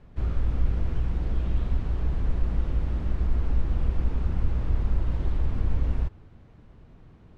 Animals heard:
Red-eyed Vireo